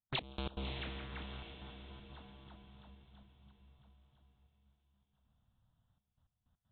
TBBASS C 90bpm
TB303 Bass hit with delay
delay, TB303